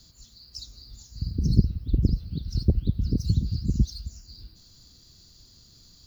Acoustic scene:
park